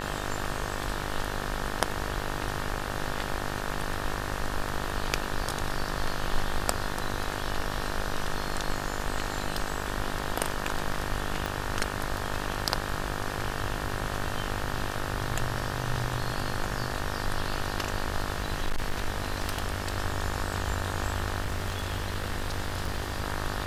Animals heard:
Black-throated Green Warbler, Blackburnian Warbler, Louisiana Waterthrush